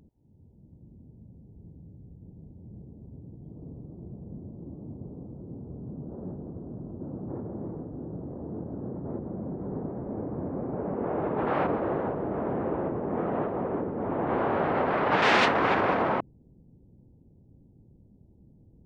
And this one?
ARP Odyssey wind
ARP Odyssey rushing wind sound, created with noise generator and filter resonance.
analog, ARP, noise, Odyssey, synth, synthesizer, wind